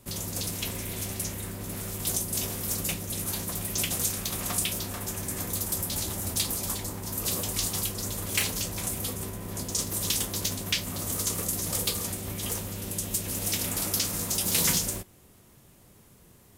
Someone taking a shower!
Tascam DR-05
Running, Bathroom, Washroom, Bathing, Bath, Water, Shower, Showering, Toilet